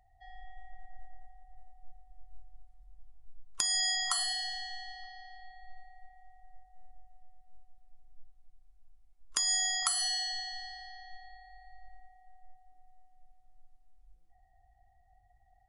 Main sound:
bicycle